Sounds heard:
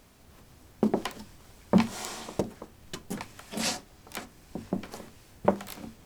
walk and footsteps